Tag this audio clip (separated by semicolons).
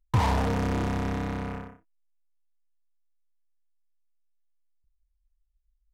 drum; synth; electronic; pack; sample; electronica; sound; kit; modular; samples